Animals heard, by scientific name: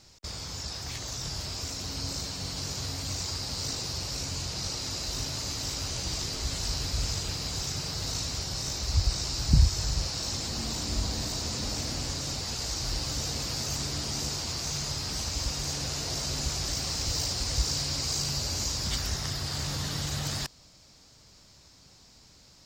Megatibicen dealbatus